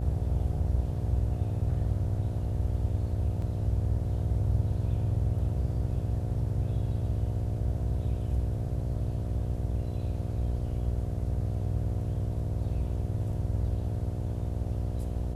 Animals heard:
Red-eyed Vireo